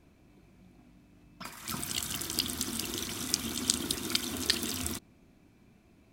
Kitchen Tap Running water
Water running from a kitchen tap
kitchen, water